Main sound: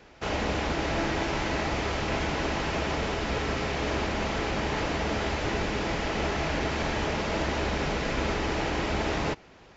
fan